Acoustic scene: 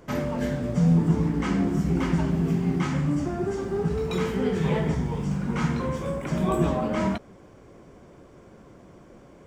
cafe